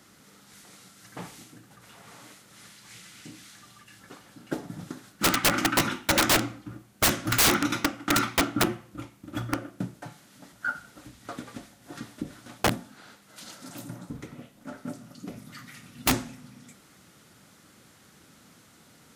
These sounds were made in a kitchen using various items to make scientific noises in a 'crazy scientist' manner.
frankenstein, madscience, experiment, laboratory